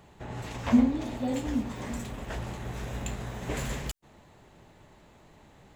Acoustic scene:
elevator